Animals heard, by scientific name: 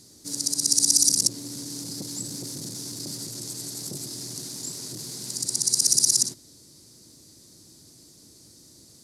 Chrysochraon dispar